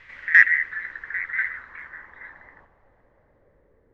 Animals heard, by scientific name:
Boana bischoffi